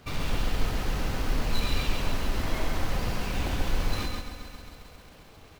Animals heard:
Blue Jay